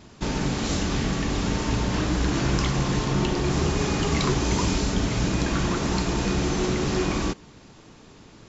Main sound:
pump